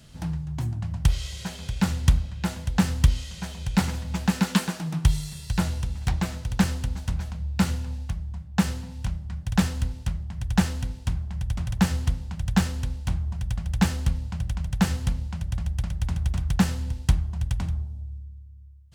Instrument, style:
drum kit, rock